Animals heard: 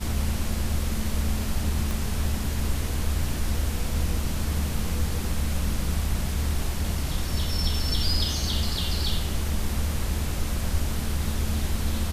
Black-throated Green Warbler, Ovenbird